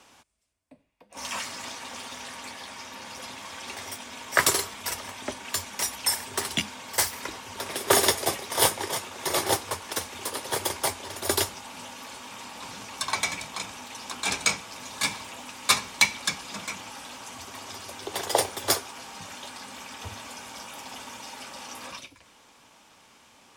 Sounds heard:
cutlery dishes, running water